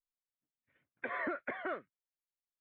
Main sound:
cough